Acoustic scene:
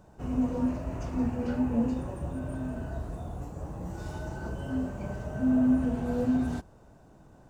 subway